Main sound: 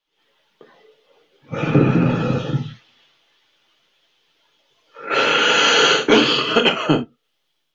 cough